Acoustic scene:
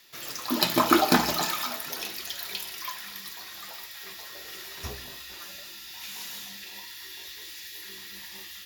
restroom